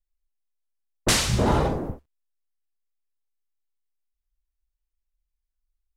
Combination of foley and synth sounds.